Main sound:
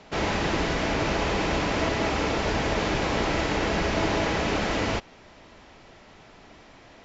fan